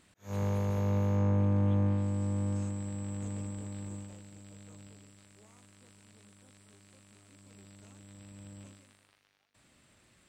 some "natural" and due to hardware used radio interferences